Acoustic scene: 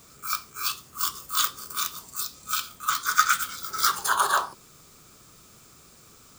restroom